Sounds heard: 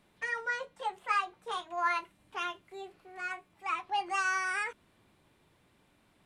speech, human voice